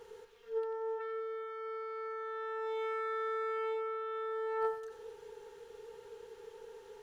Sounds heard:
wind instrument and woodwind instrument, musical instrument, music